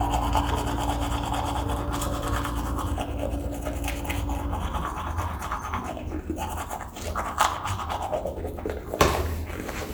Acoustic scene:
restroom